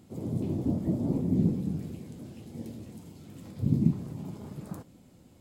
slight rain with a distance and a close thunderbolt
Recorded by myself with a samsung a3 2017 smartphone